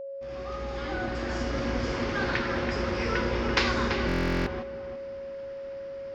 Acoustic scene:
restaurant